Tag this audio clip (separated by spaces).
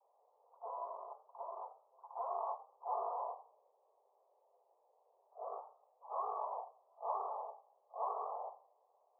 field-recording lemur madagascar monkey primates zoo